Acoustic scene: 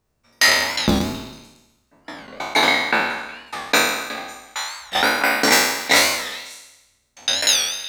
kitchen